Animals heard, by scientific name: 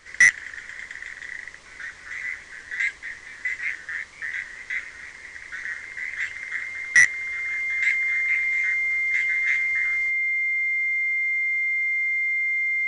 Boana bischoffi